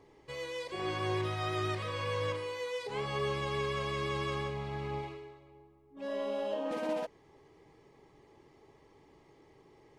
Some little piece of music that I composed a while ago, with the plan to extend it, which has not yet happened.